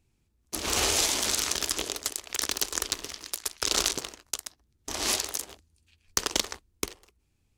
ice cubes dig through and scoop up and let cubes fall drop on pile rattle
up, pile, cubes, fall, dig, ice, rattle, scoop, drop, let, through